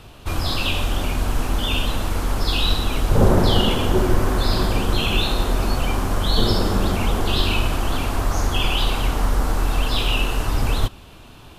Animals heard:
Black-capped Chickadee, Red-eyed Vireo